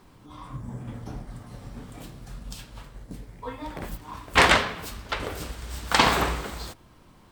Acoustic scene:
elevator